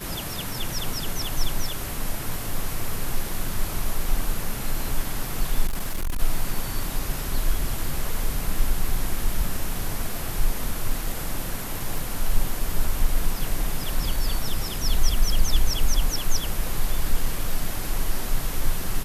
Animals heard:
American Pipit, White-crowned Sparrow